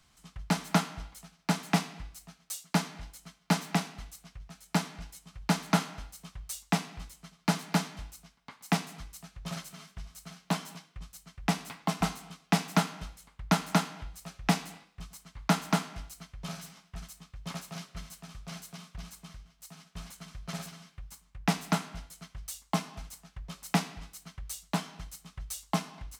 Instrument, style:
drum kit, latin